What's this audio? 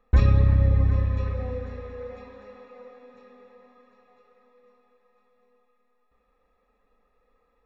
a soft, haunting chord with a bit of guitar
horror, digital, haunted, sci-fi